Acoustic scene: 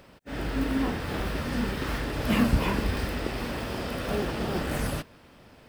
residential area